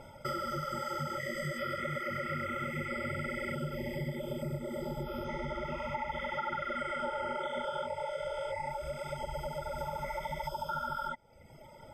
Alien insect space noises made with either coagula or the other freeware image synth I have.